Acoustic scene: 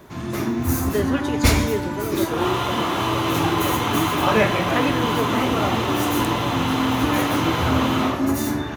cafe